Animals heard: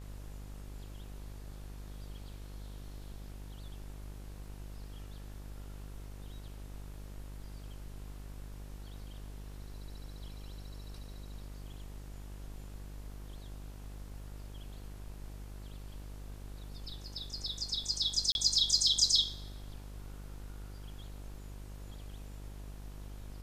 American Crow, Blackburnian Warbler, Ovenbird, Pine Warbler, Red-eyed Vireo